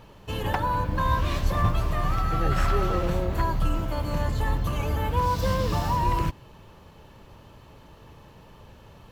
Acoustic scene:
car